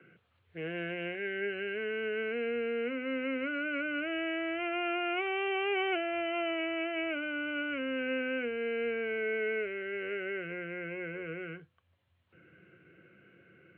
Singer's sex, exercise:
male, scales